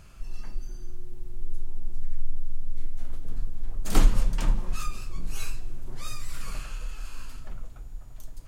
Elevator Ride and Door Open Merchants Bldg
Modernized elevator in old building….door closes, elevator descends, door opens - with a nice squeal that gives it some character. Recorded with Microtrack II.
close, door, elevator, lift, machine, open, ride, squeal, whiz